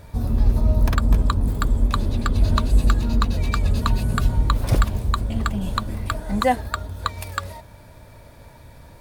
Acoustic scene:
car